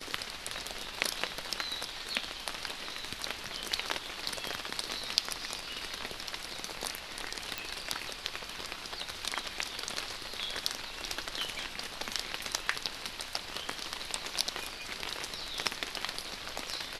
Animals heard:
Warbling White-eye